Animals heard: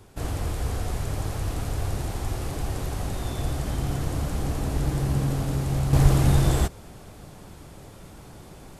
Black-capped Chickadee